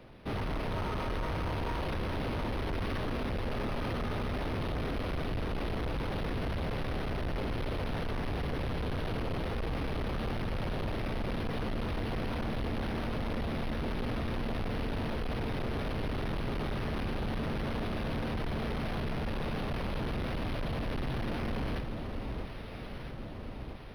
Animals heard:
Canada Goose